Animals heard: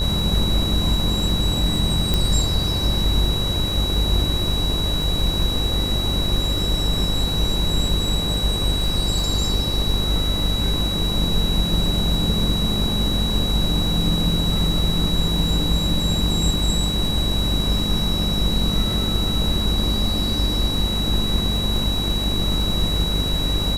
Black-throated Green Warbler, Golden-crowned Kinglet, Yellow-rumped Warbler